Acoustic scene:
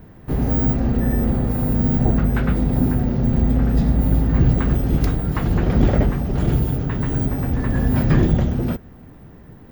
bus